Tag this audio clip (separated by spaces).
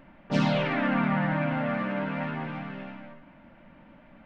analog chords dance house synth techno wave